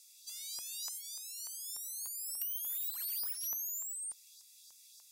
high frequencies G#3
This sample is part of the "K5005 multisample 20 high frequencies"
sample pack. It is a multisample to import into your favorite sampler.
It is a very experimental sound with mainly high frequencies, very
weird. In the sample pack there are 16 samples evenly spread across 5
octaves (C1 till C6). The note in the sample name (C, E or G#) does
indicate the pitch of the sound. The sound was created with the K5005
ensemble from the user library of Reaktor. After that normalizing and fades were applied within Cubase SX.
weird, experimental, reaktor, multisample